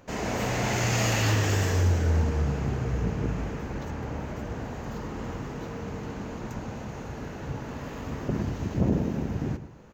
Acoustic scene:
street